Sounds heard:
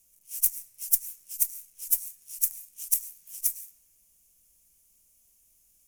rattle (instrument), percussion, musical instrument, music